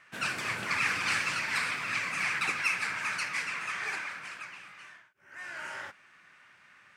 Crows from Siberia winter in our city.
Sounds like the movie "The Birds" by Hitchcock